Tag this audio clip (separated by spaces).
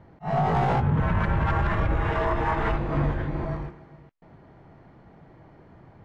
game metallic transformer abstract moves morph glitch transition organic drone dark transformation futuristic hit impact opening woosh destruction cinematic